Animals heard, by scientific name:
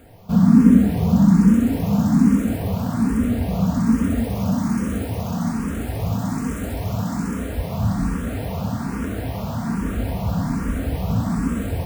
Chorthippus biguttulus